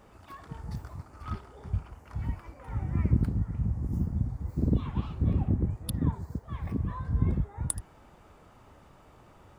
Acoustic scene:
park